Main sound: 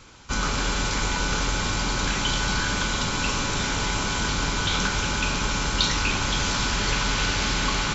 pump